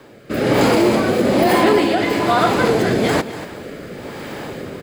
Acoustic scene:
crowded indoor